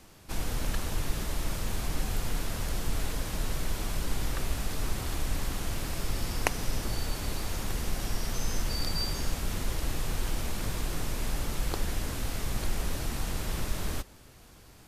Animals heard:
Black-throated Green Warbler